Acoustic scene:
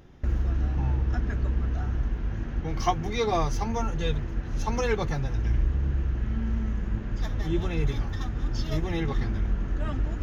car